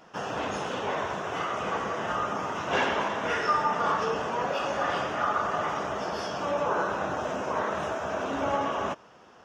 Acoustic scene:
subway station